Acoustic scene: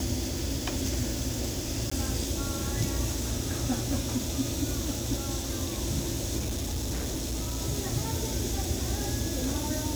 restaurant